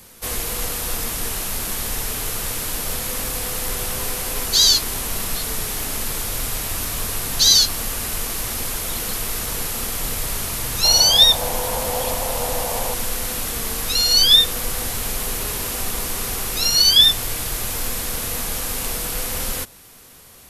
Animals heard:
Hawaii Amakihi